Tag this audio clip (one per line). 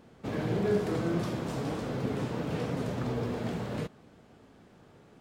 Field-recording
Walla
Office
ambience